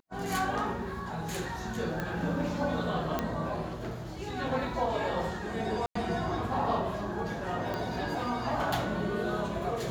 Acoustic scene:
restaurant